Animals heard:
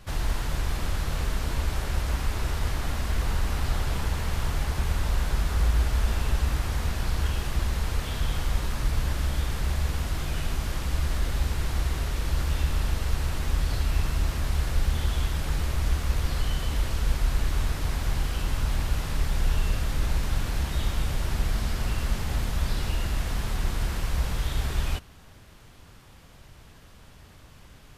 Red-eyed Vireo